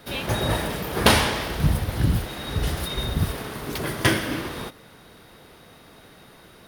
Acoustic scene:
subway station